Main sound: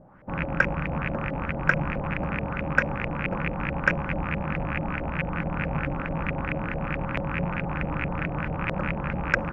valve